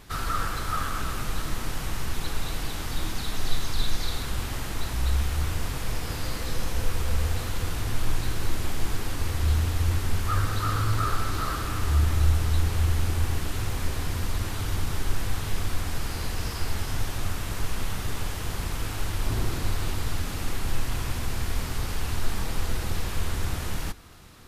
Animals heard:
American Crow, Black-throated Blue Warbler, Ovenbird, Pine Warbler